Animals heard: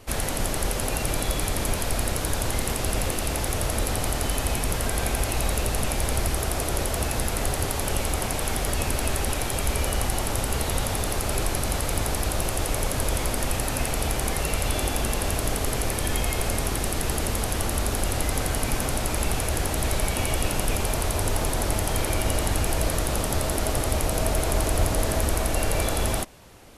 Wood Thrush